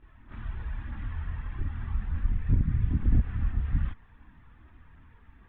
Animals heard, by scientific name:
Tettigonia cantans